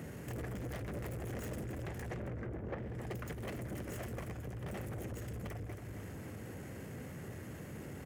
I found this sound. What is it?
Chain driven conveyor system loop. Made of bike chain, mechanics' crawler/creeper, and shaking/bouncing VHS tape.
Recorded with Zoom H5 with XY capsule & Oktava MC-012
conveyor, factory, industrial, loop, machinery, noise, plant, rollers